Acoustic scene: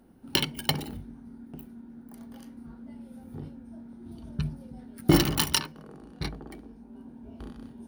kitchen